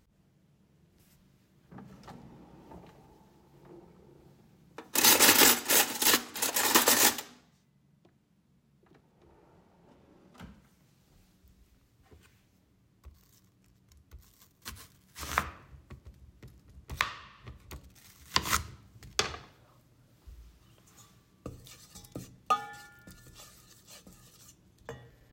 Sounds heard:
cutlery dishes, wardrobe drawer open close